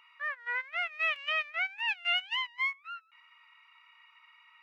sonokids-omni 25
abstract, analog, analogue, beep, bleep, cartoon, comedy, electro, electronic, filter, fun, funny, fx, game, happy-new-ears, lol, moog, ridicule, sonokids-omni, sound-effect, soundesign, speech, strange, synth, synthesizer, toy, weird